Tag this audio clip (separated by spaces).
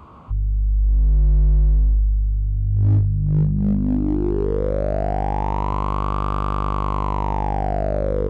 sound robot